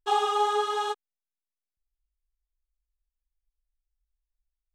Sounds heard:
singing, musical instrument, human voice, music